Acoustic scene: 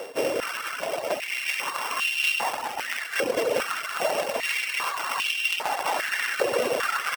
street